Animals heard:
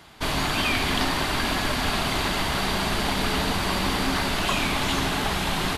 Brown Jay